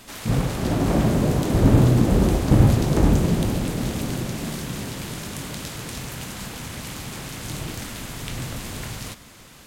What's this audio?
Sudden thunder during a tropical storm. Recorded in Kuala Lumpur, Malaysia, with a Zoom H6.